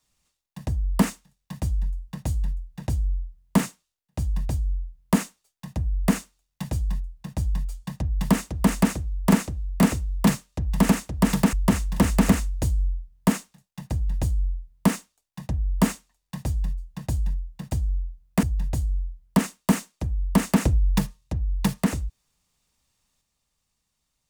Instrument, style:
drum kit, hiphop